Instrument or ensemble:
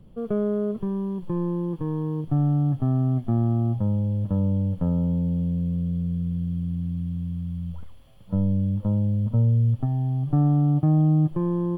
electric guitar